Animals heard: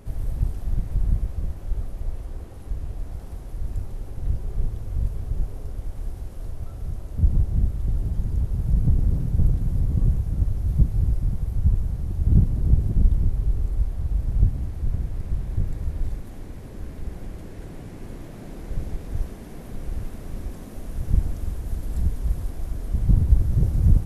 Canada Goose